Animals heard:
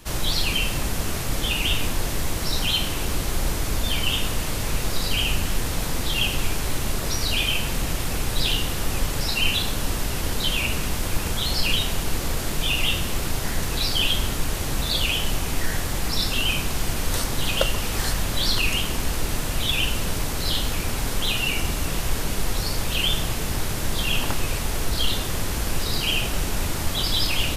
Red-eyed Vireo